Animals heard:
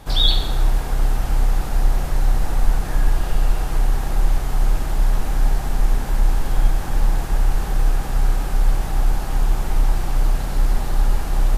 Blue-headed Vireo